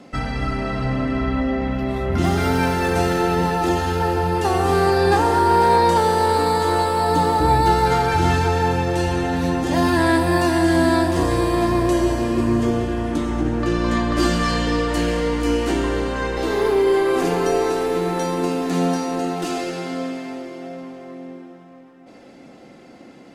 Thanx to digifishmusic!